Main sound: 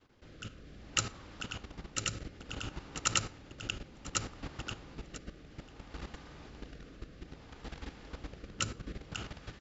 valve